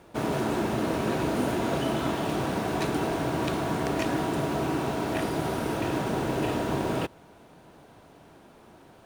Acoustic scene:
park